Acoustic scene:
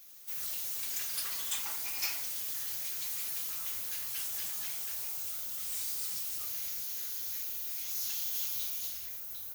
restroom